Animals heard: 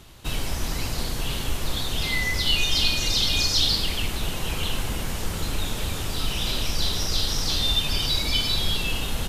Hermit Thrush, Ovenbird, Red-eyed Vireo